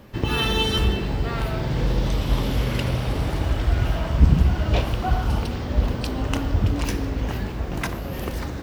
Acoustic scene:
residential area